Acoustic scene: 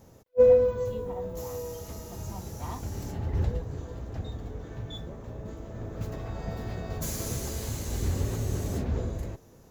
bus